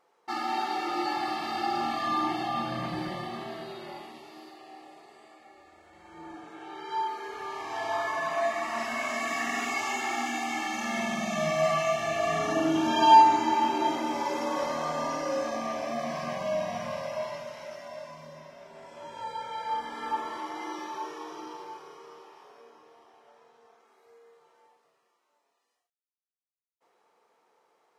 08 chant bunker FINAL (06+07 combo)
Creepy sound design, crazy choirs. seventh step of processing of the bunker singing sample in Ableton. Recorded simultaneously the two previous sample.
abstract, ambiance, effect, freaky, future, fx, High-pitched, horror, reverb, sci-fi, sfx, sound-design, sounddesign, soundeffect, strange, weird